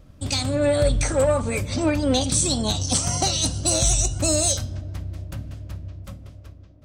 But seriously though
, this is just meant as a parody of sorts, I have personally nothing against anyone on this beautiful website. I laughed myself blue once I heard BaDoink's message to Timbre (Original contains very crude language, so be aware!), and I just couldn't help myself but to make this silly little thing. I don't have much in the way of proper music DAW software, so I find it difficult to make drum tracks of my own, therefore I had to borrow a nice one from tripjazz.
I made it in, like, only an hour or so, so the overall quality might only be OK at best, but I still hope you find it entertaining.
But closing statement; As I said, I have noting personally against anyone, and I think Timbre's work is excellent, and BaDoink's music and experimentation to be phenomenal. Have a great one, everyone!
Edited in Vegas Pro, as always.